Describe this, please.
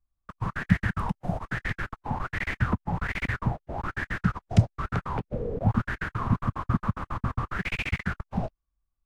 This is a sound effect I made by messing around in Garage Band. It started out with a sound-effect of me typing, but I played around with the FX and now we have something strange.